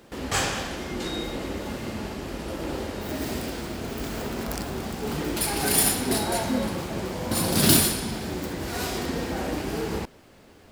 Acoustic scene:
crowded indoor